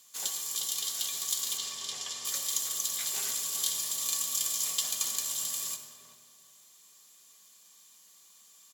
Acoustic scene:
kitchen